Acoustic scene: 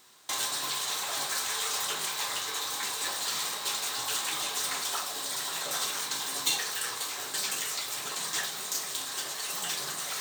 restroom